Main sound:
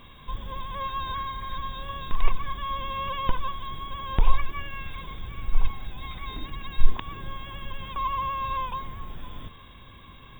mosquito